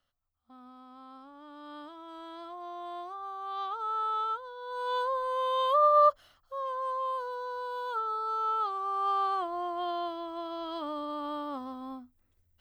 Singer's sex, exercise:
female, scales